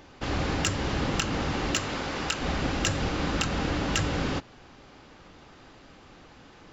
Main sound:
valve